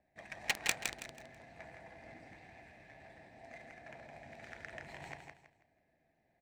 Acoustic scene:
kitchen